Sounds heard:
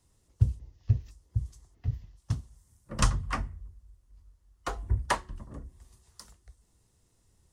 door open close, footsteps